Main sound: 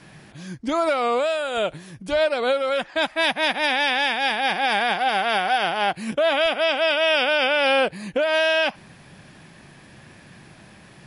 laughter